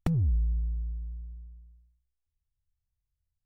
MBASE Kick 14
i recorded this with my edirol FA101.
not normalized
not compressed
just natural jomox sounds.
enjoy !
bassdrum, analog, jomox, kick